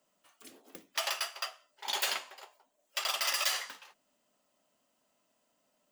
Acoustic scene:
kitchen